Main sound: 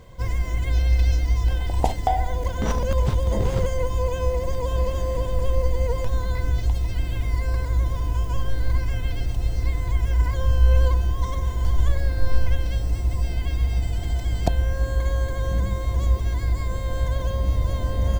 mosquito